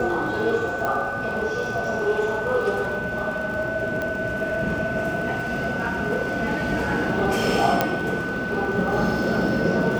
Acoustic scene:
subway station